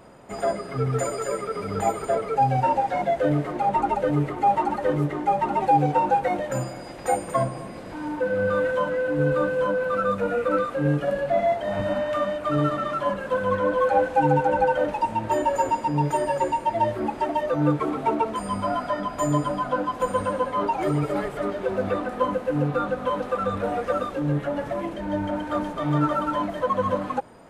Street organ playing a popular tune in a big wharf hall during a harbour fair in Vlissingen, Netherlands. Zoom H4n